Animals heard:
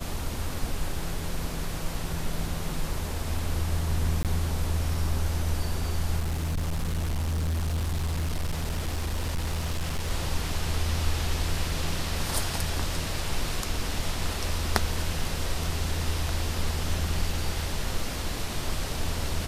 Black-throated Green Warbler